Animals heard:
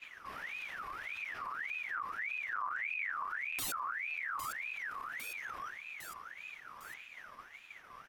Eurasian Skylark